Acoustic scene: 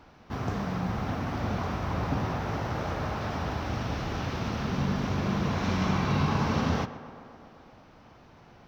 residential area